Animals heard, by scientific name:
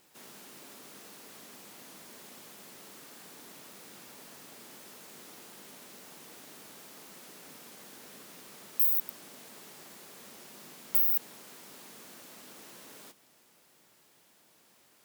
Isophya modestior